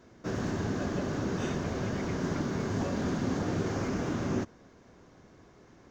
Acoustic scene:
subway